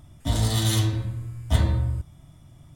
loud n short - loud n short
Electric shaver, metal bar, bass string and metal tank.
shaver, motor, electric, Repeating, metal, metallic, processing, tank, engine